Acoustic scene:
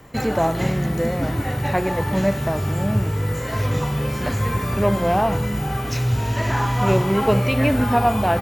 cafe